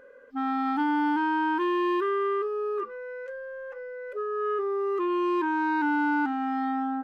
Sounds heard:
wind instrument and woodwind instrument, musical instrument, music